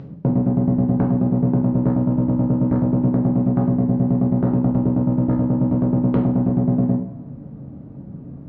This loop has been created using program garageband 3 and plug inNative Fm8 of the Instruments using the harpist of the same one